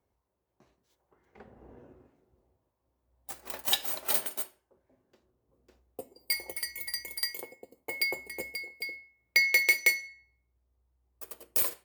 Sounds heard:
cutlery dishes, wardrobe drawer open close